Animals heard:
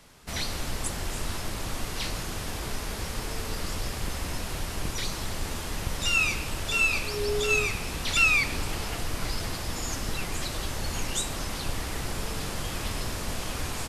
Black-headed Saltator, Brown Jay, Buff-throated Saltator, Rufous-capped Warbler